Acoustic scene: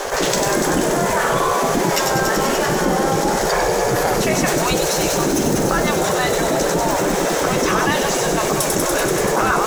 crowded indoor